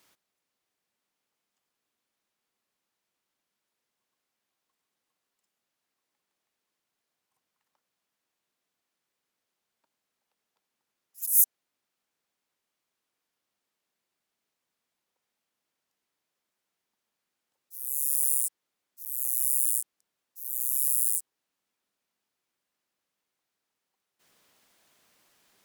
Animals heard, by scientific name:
Uromenus rugosicollis